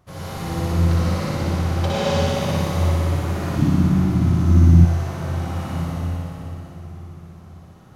mySound GWAEtoyIS GeniusHour construction3
Genius Hour and radio club students from GEMS World Academy Etoy IS, went exploring a construction. And not just any construction... the new sport centre.
sport, construction, recording